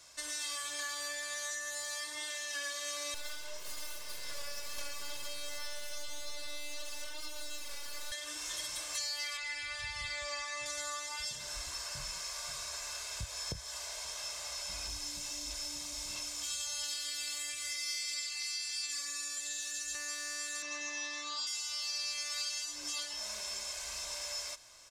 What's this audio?
iphone recording of wood milling a door